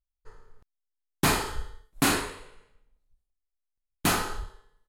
080103-008 sner iron
iron snare recording in H4n ZooM at iron box car